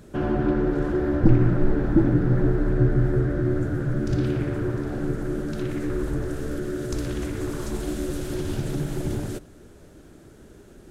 Cold Night Alone copy
This is a Dark Ambient I came up with for a side project. My bandmate in Vomithrax ask me to come up with something for the the name "Cold Night Alone" and this is the 2nd version I came up with. Hope you get a chill or a uneasy feeling from this'n..wear yer best headphones and turn it up. thanks j'all!!
Ambience, Night, Khold, Blacken, Dark, Diseased, Unholy, Cold, Kold, Scarey